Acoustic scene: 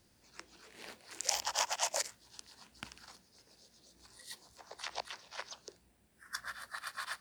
restroom